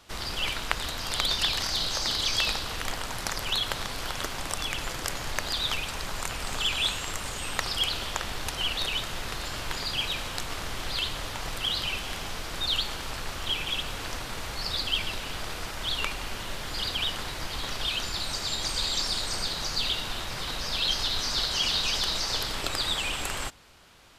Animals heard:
Black-and-white Warbler, Blackburnian Warbler, Ovenbird, Red-eyed Vireo, Scarlet Tanager